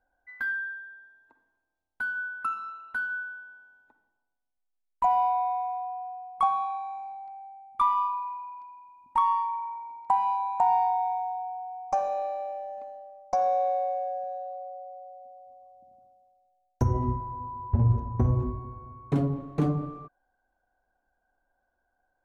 Suspense music
Here a little suspence music with one theme in three different form. The rythme of the last part is a little off, but you can use the other loops.
Btw, there was no mix or EQ in these loops
Hope you will enjoy
VST uses on FL sutdio 20:
LABS
mystery, SUSPENSEFUL, Suspence